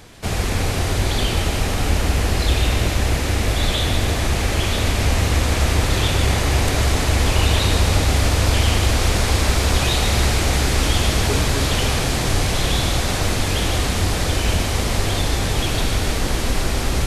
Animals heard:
Red-eyed Vireo